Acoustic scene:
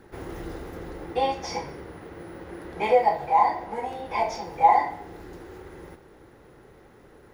elevator